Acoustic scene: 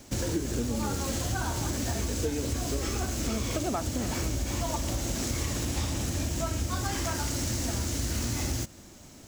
crowded indoor